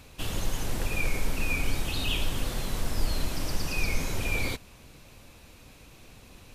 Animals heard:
Black-throated Blue Warbler, Red-eyed Vireo, Tufted Titmouse